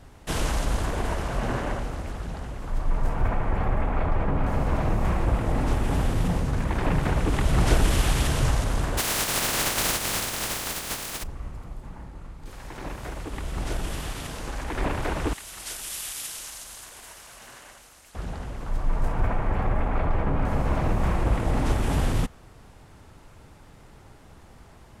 A wave sound fabricated from other sounds:
metal sliding doors, breaking glass and ice falling into water.